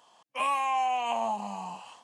ARRGH MALE50 12
I uploaded this after I finish my job (for scoring a music and additional foley/sfx) and by the time for cleaning, i found some of them were not used, were not even reviewed. I have several unused items. As I have benefited several times from this website, it's time to give back. Why not.
This was recorded in my home studio, using my condenser microphone, the iSK U99 (Neumann knock-off, so the seller and a friend said to me; I wouldn't know however.) Powered by Apogee Duet Preamp and simple shock-mount, I hope this recording clean enough for many uses. I recorded in close proximity, hence the high frequency a bit harsh. No edit. No effect. Cheers.
FOLEY, HOME